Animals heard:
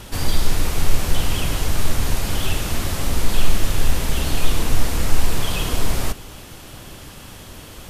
Red-eyed Vireo